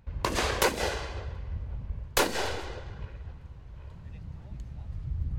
Close range shots with wind1
Sounds of shots taken from side-by-side shooter during a Pheasant shoot in very windy conditions.
discharge, side-by-side, shooting, fire, shot, shotgun, season, firing, shoot, windy, gun, gunshot, pheasants, bang, over-and-under